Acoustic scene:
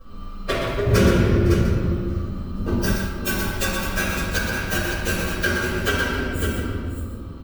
kitchen